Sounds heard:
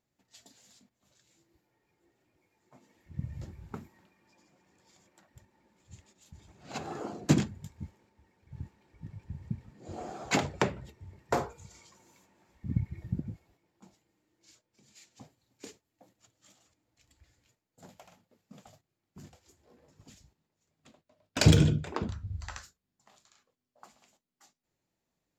door open close, footsteps, wardrobe drawer open close